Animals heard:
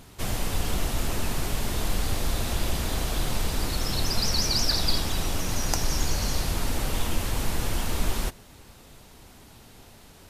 Chestnut-sided Warbler, Yellow-rumped Warbler